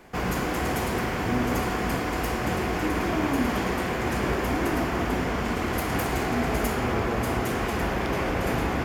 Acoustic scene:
subway station